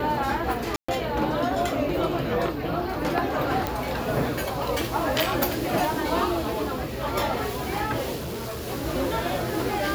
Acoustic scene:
restaurant